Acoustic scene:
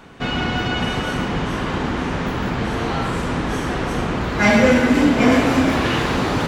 subway station